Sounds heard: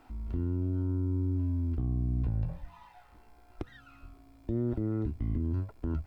bass guitar, guitar, plucked string instrument, musical instrument, music